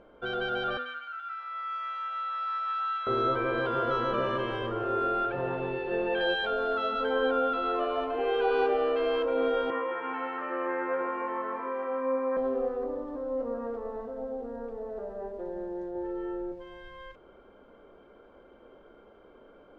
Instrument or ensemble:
wind octet